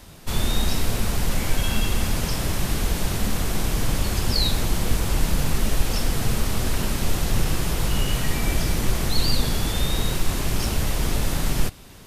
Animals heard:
Eastern Wood pewee, Unknown, Wood Thrush